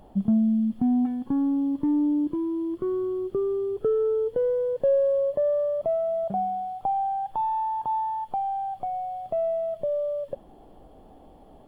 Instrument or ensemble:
electric guitar